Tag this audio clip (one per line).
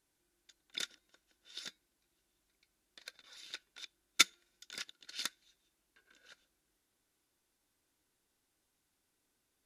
eject
insert
floppydrive